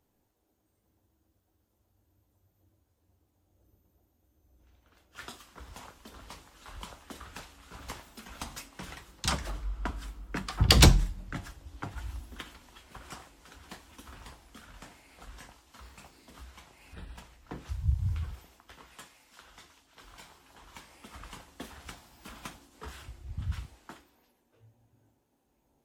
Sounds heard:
door open close, footsteps